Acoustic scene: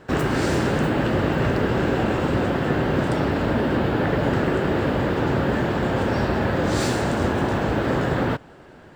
street